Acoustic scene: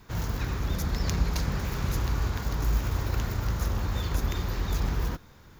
residential area